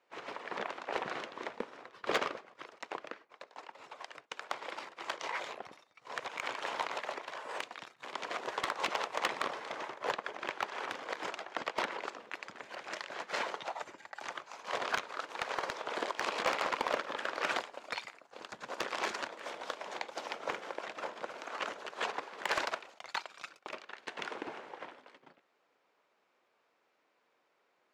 Charcoal placed into a makeshift recording bed/pallet with a fabric for dampening. Recorded with ZoomH5 at 96Hz. Raw file recordings with a bit of noise reduction.